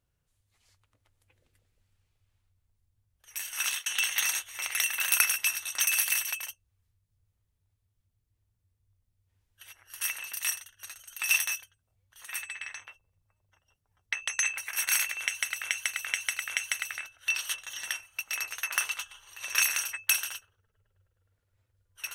Rattling Crockery 1
Unprocessed recording of small plates rattling.
crockery, porcelain, glass, rattle, rattling, plates, cups